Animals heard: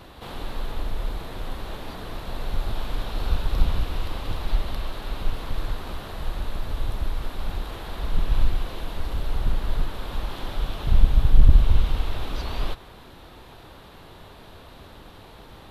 Hawaii Amakihi